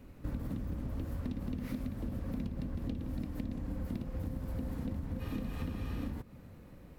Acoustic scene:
bus